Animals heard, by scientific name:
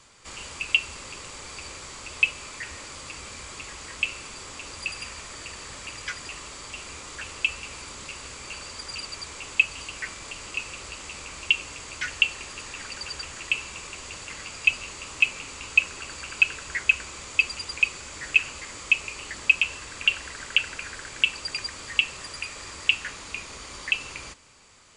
Boana bischoffi, Sphaenorhynchus surdus